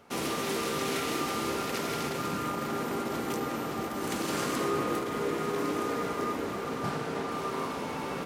MITSUBISHI IMIEV electric car DRIVE past ext 2
electric car DRIVE
DRIVE, car, electric